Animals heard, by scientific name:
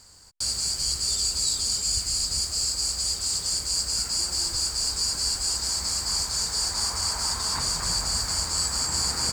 Cicada orni